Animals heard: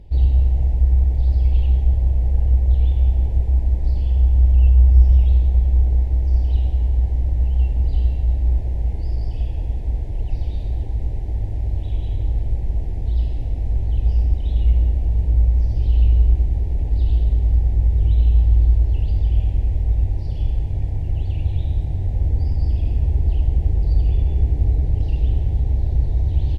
Red-eyed Vireo